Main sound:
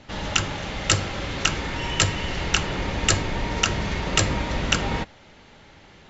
valve